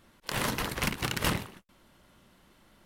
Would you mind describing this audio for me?
clean audio recorded in room ambience